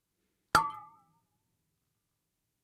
samples in this pack are "percussion"-hits i recorded in a free session, recorded with the built-in mic of the powerbook
ping, water, pong, metal, boing, bottle, noise